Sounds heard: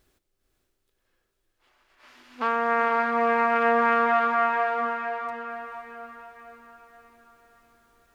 trumpet, brass instrument, musical instrument, music